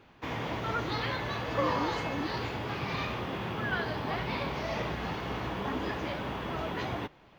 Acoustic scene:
residential area